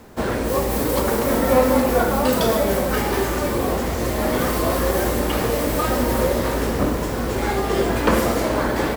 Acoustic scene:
restaurant